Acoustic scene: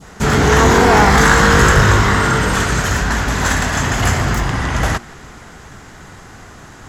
street